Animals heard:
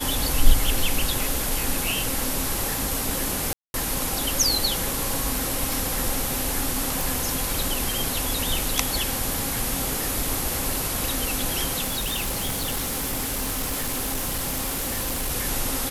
Erckel's Francolin, House Finch, Warbling White-eye